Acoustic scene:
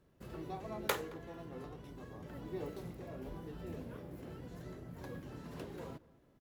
crowded indoor